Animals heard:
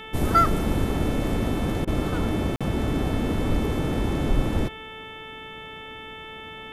Canada Goose